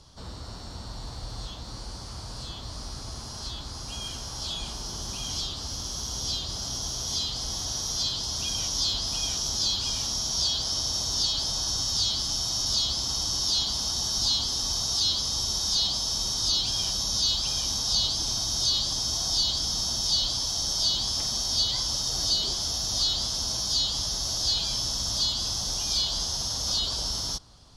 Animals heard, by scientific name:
Neotibicen pruinosus